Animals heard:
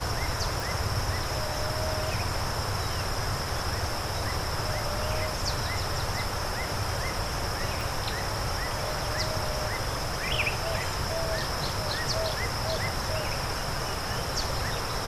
Emerald-spotted Wood-Dove